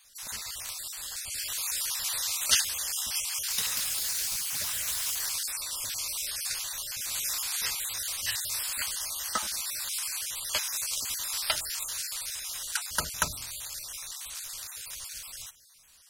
Frying onion
Frying large amount of the onion.
cook, fry, oil, onion